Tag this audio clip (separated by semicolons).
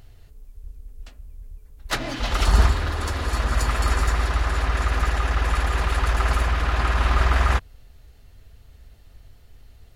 Tractor; Pelto; Yle; Tilling; Traktori; Suomi; Field-recording; Soundfx